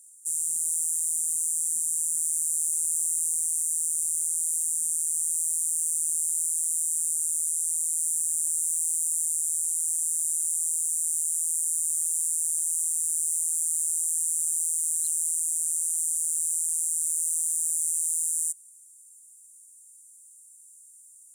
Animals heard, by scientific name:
Diceroprocta eugraphica